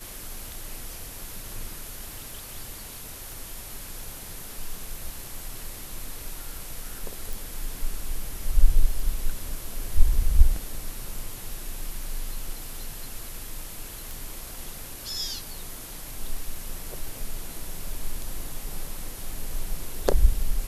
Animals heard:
Hawaii Amakihi